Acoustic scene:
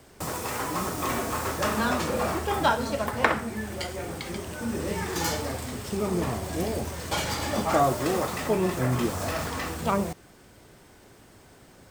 restaurant